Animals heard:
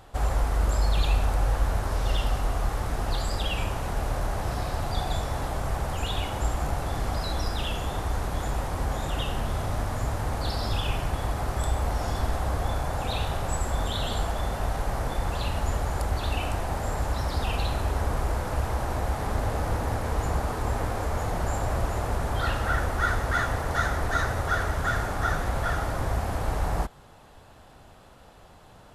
American Crow, Black-capped Chickadee, Red-eyed Vireo